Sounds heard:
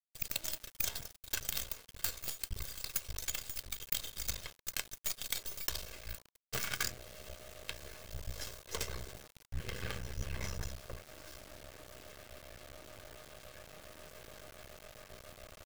footsteps, keychain